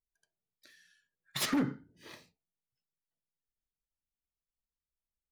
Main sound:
sneeze